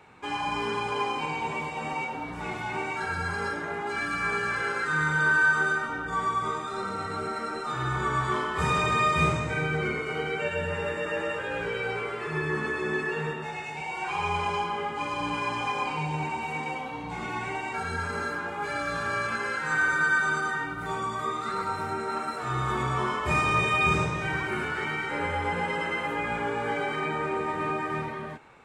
Welte Philharmonic Organ
The World Philharmonic Organ was established in 1916 by the company Welte in New York in cooperation with the Company Skinner built. 1994 acquired the Technik Museum Speyer heavily damaged organ. Since 2001, renovation work at the firm Arnold Pierrot GmbH in Bad Schönborn. The organ has 3 manuals, 36 registers, 2592 whistles, a 10-fold Paternoster role changer, wind pressure system, equipped percussion.
welte-philharmonic-organ, mechanical-music-machine, historical-instruments